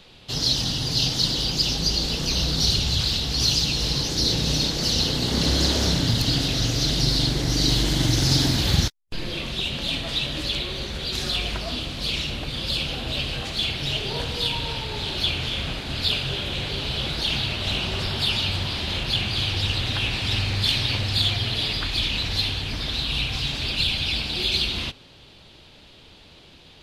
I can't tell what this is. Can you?
Sunset in the backstreets of Athens Recorded with Tascam, and edited with Beautiful Audio Editor. The second part I have slowed down a bit....Still sounds OK